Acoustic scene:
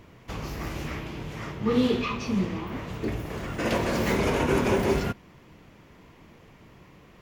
elevator